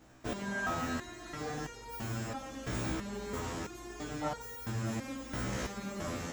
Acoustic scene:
cafe